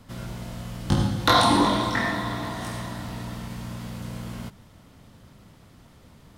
Sampled sound of water dripping in a bucket
night, dripping, dark, water